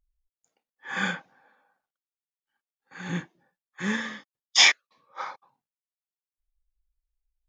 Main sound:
sneeze